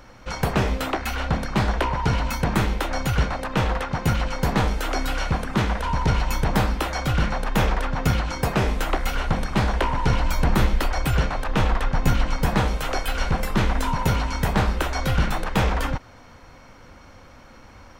beat tricombo 5
Heavy contrast with the ambient sampler and the hard beat. Logic
120-bpm, ambient, beat, hard